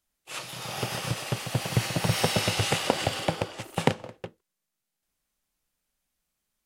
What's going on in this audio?
Balloon-Inflate-33-Strain
Balloon inflating while straining it. Recorded with Zoom H4